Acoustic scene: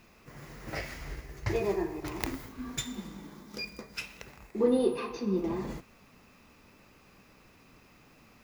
elevator